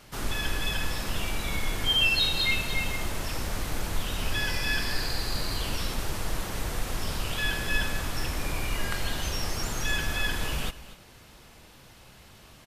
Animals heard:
Blue Jay, Hermit Thrush, Pine Warbler, Red-eyed Vireo, Unknown Mammal